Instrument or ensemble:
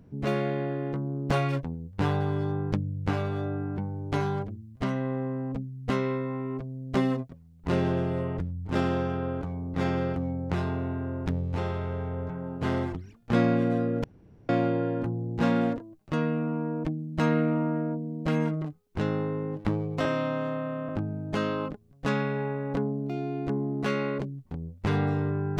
acoustic guitar